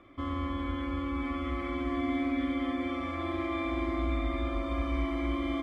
Nightmare Sequence
A short section of electronic music created in Logic with Sculpture soft synth, mastered yet fully dynamic and ready to go. Enjoy!
Brass, Creepy, Dissonant, Dream-sequence, Eerie, Headache, Horror, Nightmare, Pain, Pitch-Bend, Reverb, Scary, Semi-tone, sinister, Soft-Synth, Spooky, Strange, Strings, Sub, Subversive, Synthetic, Troubling, Uncomfortable